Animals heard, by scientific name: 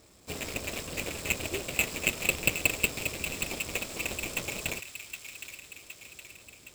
Sphaenorhynchus surdus